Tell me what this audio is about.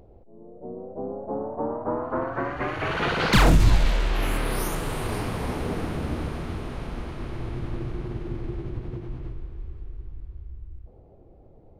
The spaceship's large ray gun fires.
atmosphere, large, laser, ray-gun, science-fiction, sci-fi, spaceship, technology